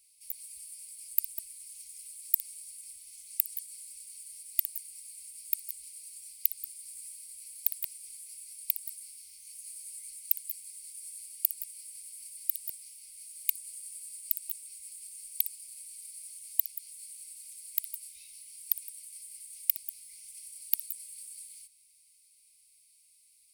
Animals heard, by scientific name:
Leptophyes laticauda